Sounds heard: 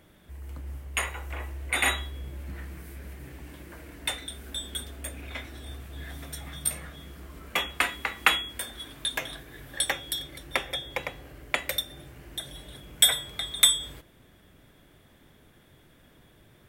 cutlery dishes